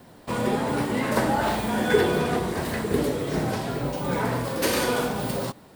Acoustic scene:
cafe